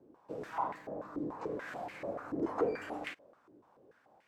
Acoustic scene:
elevator